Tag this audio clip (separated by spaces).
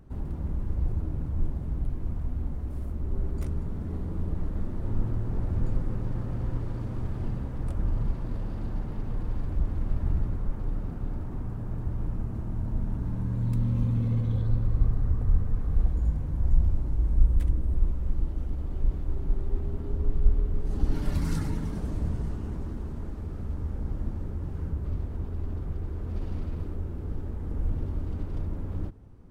automotive car field-recording